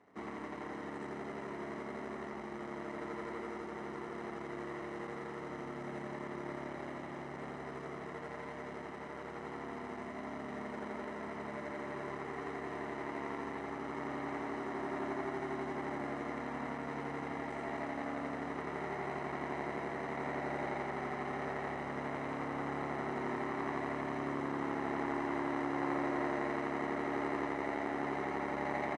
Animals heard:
White-throated Sparrow